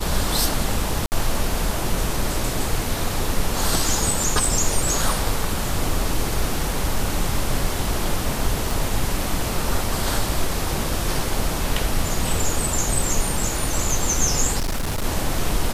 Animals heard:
Blackburnian Warbler